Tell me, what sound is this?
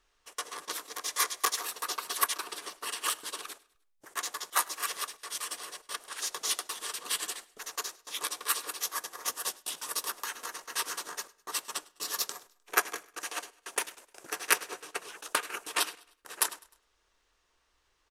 psaní brkem 02
A guill writing on paper.